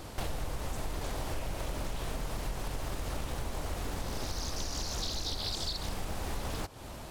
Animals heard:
Black-throated Green Warbler, Hermit Thrush, Red-eyed Vireo, Yellow-rumped Warbler